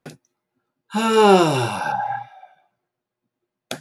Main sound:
sigh